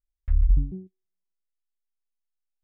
UI Correct button11
game button ui menu click option select switch interface
button, click, game, gui, interface, menu, option, scroll, select, switch, ui